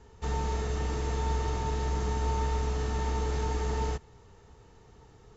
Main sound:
fan